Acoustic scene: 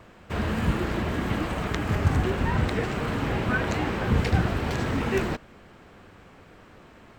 street